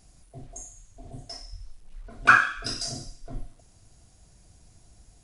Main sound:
drip